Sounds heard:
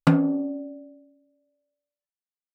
snare drum, drum, percussion, musical instrument, music